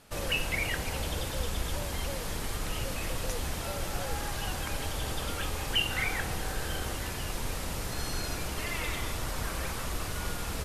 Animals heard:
Gray-backed Camaroptera, White-bellied Go-away-bird